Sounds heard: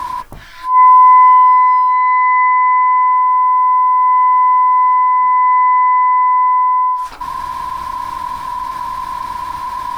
wind instrument and woodwind instrument, musical instrument, music